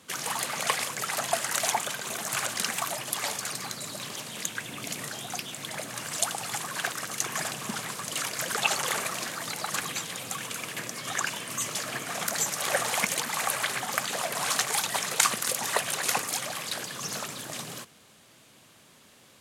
20190507.river.wind.65
Wawelets and wind, with birds singing in background. EM172 Matched Stereo Pair (Clippy XLR, by FEL Communications Ltd) into Sound Devices Mixpre-3. Recorded near Fuente de la Geregosa (Santiago de Alcantara, Caceres Province, Extremadura, Spain)